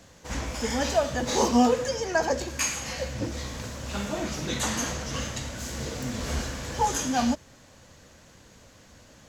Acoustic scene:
restaurant